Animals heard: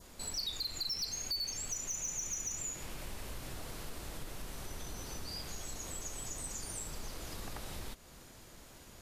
Black-throated Green Warbler, Blackburnian Warbler, Ovenbird, Winter Wren